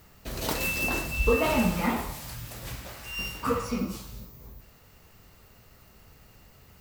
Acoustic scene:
elevator